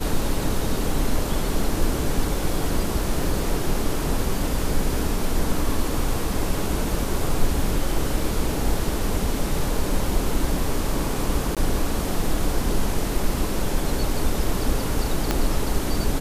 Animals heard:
Winter Wren